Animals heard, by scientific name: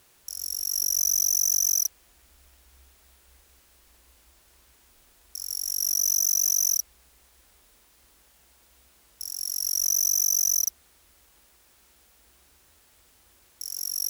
Pteronemobius heydenii